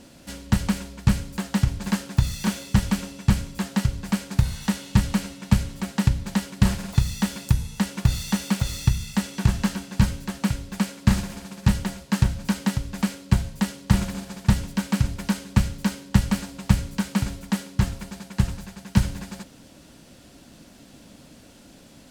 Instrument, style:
drum kit, jazz